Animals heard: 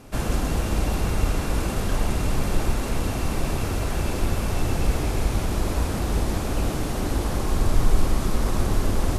unidentified bird